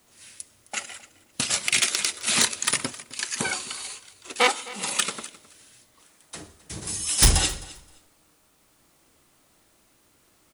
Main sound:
fire